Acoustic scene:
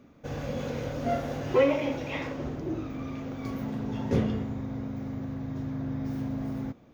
elevator